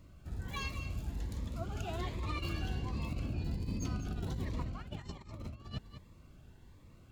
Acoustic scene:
residential area